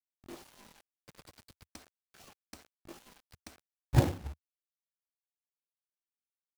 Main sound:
beep or bleep